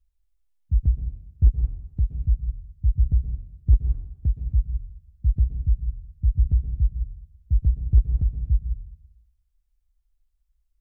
On Rd Bruce 5
Taken from a our On road Bruce project, made to go along with a slap base line. Mixed nicely
hip-hop, on-rd, On-Road